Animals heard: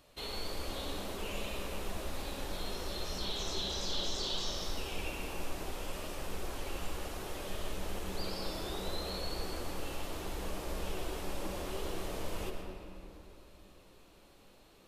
Eastern Wood pewee, Ovenbird, Red-eyed Vireo